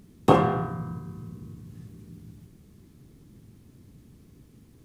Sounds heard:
piano, keyboard (musical), musical instrument, music